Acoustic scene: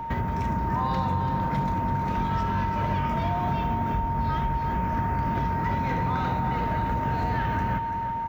park